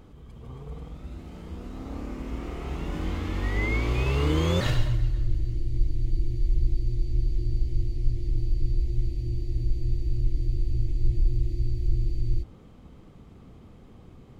Spaceship starup and shutdown
A series of sounds, mixed with effects and layered upon each other. This is a star ship starting up, going through space, then shutting down. Cut it up in pieces if you like.
soundesign, space, ship, startup, spaceship